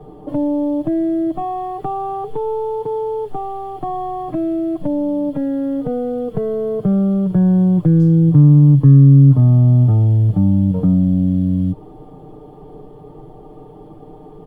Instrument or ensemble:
electric guitar